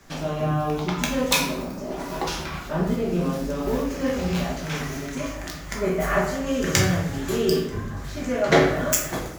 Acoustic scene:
crowded indoor